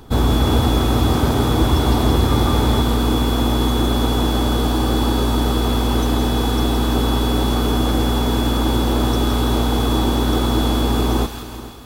A noisy refrigerator